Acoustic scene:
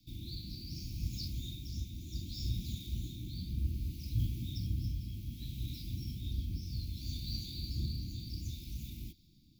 park